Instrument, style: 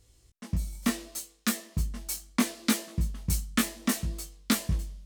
drum kit, funk